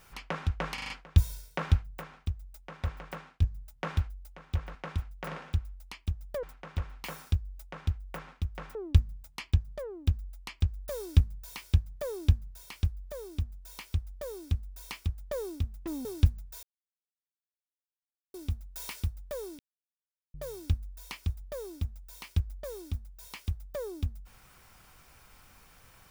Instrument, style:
drum kit, afrocuban